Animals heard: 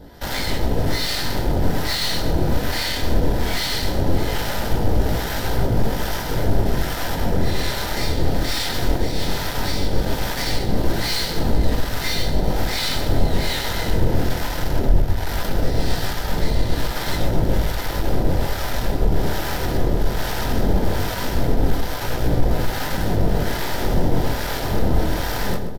Steller's Jay